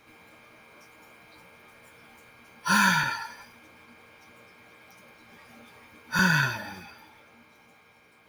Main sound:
sigh